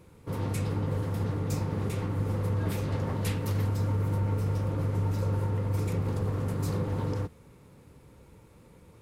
sonicsnaps LBFR Bhaar,Estella
Here are the recordings after a hunting sounds made in all the school. It's a dryer
Binquenais, sonicsnaps